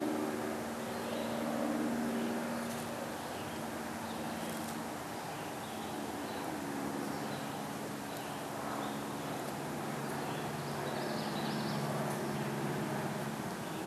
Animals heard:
Common Yellowthroat